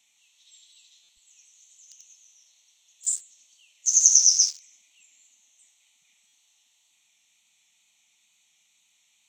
Birds In The Morning birds in the morning. Recorded in the Scottish Borders